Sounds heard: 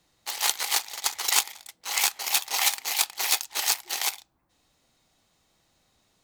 rattle